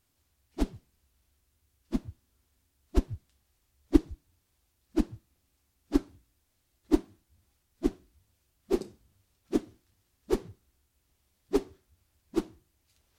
Centimeter diameter wooden dowel whistle through air.